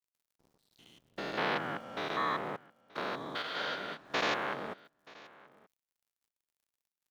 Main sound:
cough